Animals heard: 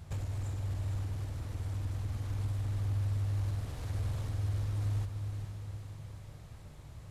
unidentified bird